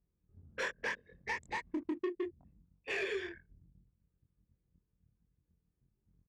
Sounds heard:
giggle, laughter, human voice